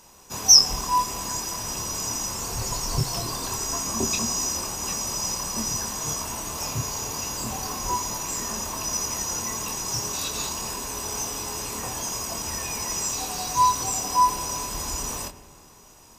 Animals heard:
Tropical Boubou